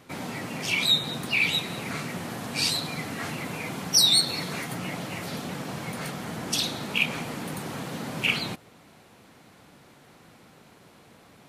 Happy Bird 2015-10-16
A mockingbird sings like crazy on a warm October afternoon in California.
amb, ambience, bird, birds, birdsong, field-recording, mockingbird, nature